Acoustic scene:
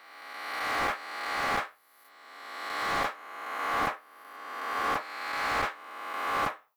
kitchen